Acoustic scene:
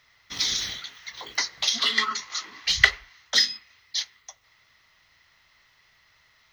elevator